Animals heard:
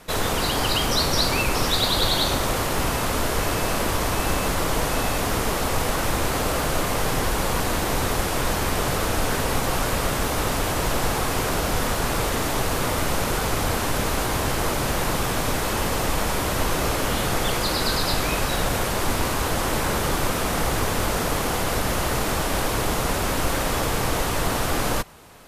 Fox Sparrow, Red-breasted Nuthatch